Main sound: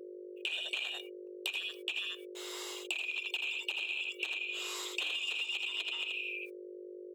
cough